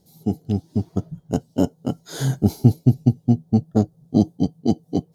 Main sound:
laughter